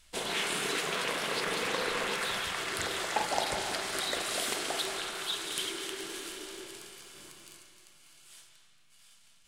CR VampireStaked
Vampire staking sequence - vampire melts into goo
melt, sizzle, vampire